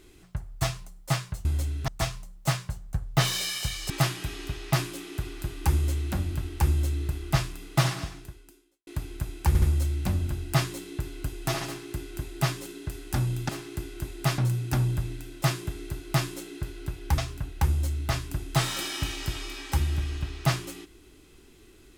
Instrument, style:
drum kit, latin